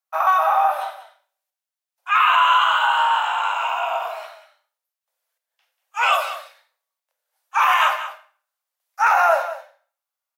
Male Screams [1]
A small compilation of myself screaming, and my first try at voice work!
loud, shout, fear, death, hurt, die, agony, yell, shouting, dying, painfull, human, male, vocal, pain, painful, screams, scream, voice, screaming, horror, yelling